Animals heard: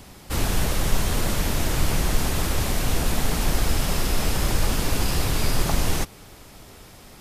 Pine Warbler